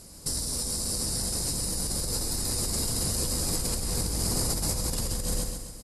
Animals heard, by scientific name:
Neotibicen linnei